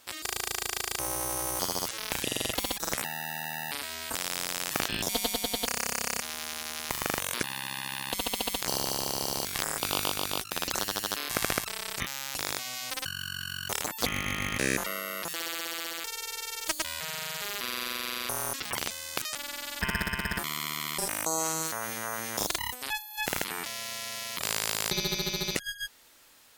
generated with surge synthesizer and a random note generator
thanks for listening to this sound, number 527300